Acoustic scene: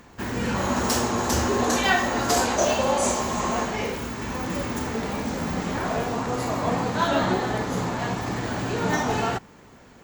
crowded indoor